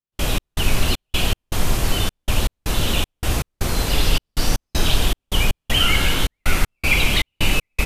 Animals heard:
Black-throated Blue Warbler, Red-eyed Vireo, Rose-breasted Grosbeak